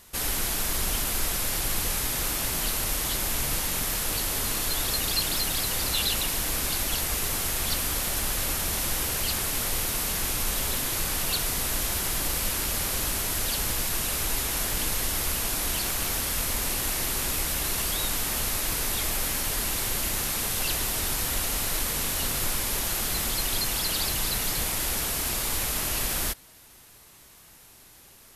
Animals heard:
Eurasian Skylark, Hawaii Amakihi, House Finch